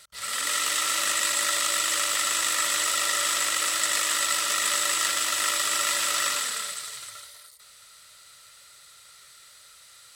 Hedge Trimmers Run
electric, industrial, machine